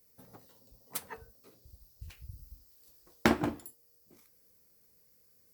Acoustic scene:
kitchen